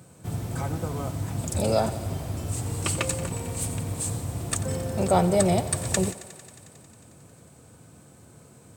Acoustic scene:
car